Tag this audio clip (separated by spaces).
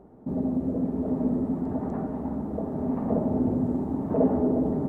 Golden-Gate-Bridge cable San-Francisco PCM-D50 bridge contact-mic Schertler Sony contact-microphone DYN-E-SET contact wikiGong Marin-County mic field-recording steel